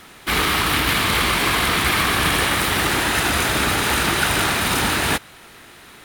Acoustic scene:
park